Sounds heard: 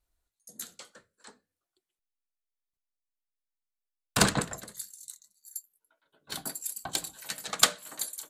door open close, keychain